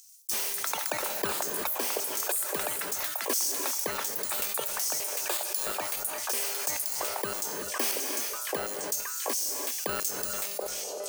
Loop 160 BPM 8 BARS
snare, house, glitch, bpm, kick, dubstep